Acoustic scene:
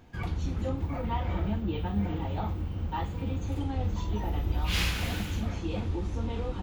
bus